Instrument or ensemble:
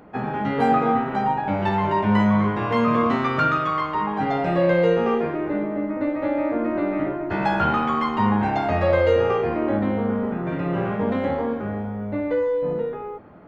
solo piano